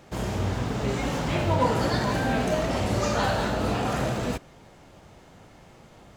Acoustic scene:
cafe